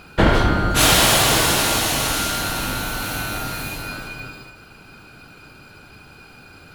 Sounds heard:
subway and metro and underground, rail transport, vehicle